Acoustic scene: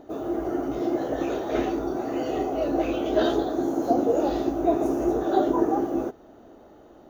park